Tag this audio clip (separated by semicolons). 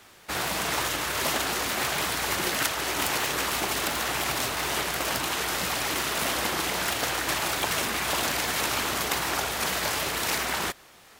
constant; park; splash; water; Water-fountain